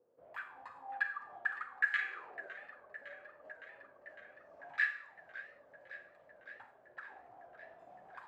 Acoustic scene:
restaurant